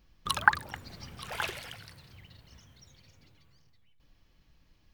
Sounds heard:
bird vocalization and bird call and bird song, bird, wild animals, animal